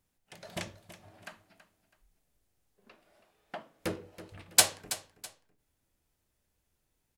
Front Door Open Close Interior
Recorded with a Zoom H4N in a Small House. An Interior Recording of a Front Door Opening and Closing. Stereo Recording
gentle, door, open, interior, stereo, close, front